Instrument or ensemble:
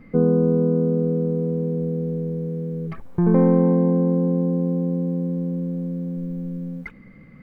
electric guitar